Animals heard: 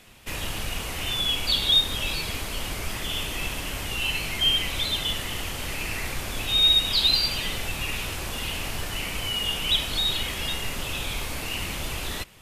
American Robin, Hermit Thrush